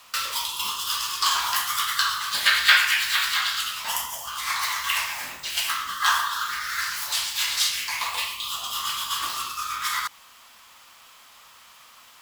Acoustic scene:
restroom